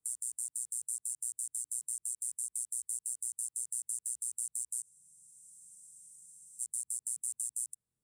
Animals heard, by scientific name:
Diceroprocta texana